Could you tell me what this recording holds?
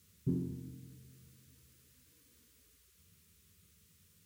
X-Act heavy metal drum kit==========================Drum kit: Tama RockstarSnare: Mapex mapleCymbals: ZildjianAll were recorded in studio with a Sennheiser e835 microphone plugged into a Roland Juno-G synthesizer. Cymbals need some 15kHz EQ increase because of the dynamic microphone's treble roll-off. Each of the Battery's cells can accept stacked multi-samples, and the kit can be played through an electronic drum kit through MIDI.